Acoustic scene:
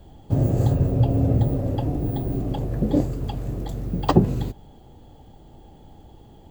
car